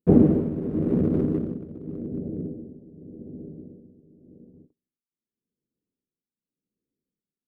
low waterdrop effect with reverb
ambient, drop, ocean, water